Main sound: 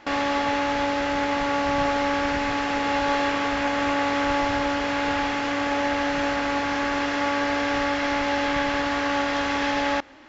fan